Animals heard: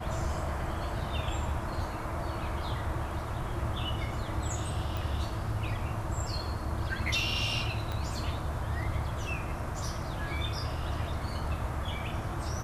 Gray Catbird, Red-winged Blackbird